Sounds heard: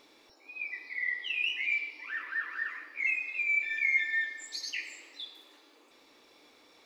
bird, wild animals, animal